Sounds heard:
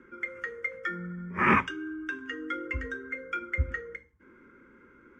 phone ringing